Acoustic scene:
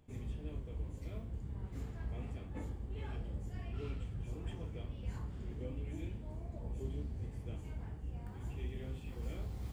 crowded indoor